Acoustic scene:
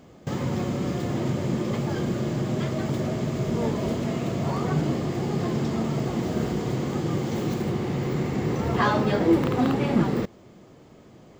subway